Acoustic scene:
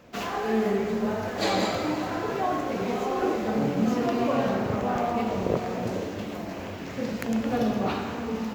crowded indoor